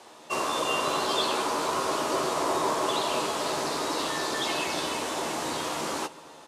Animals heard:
Hermit Thrush, Ovenbird, Red-eyed Vireo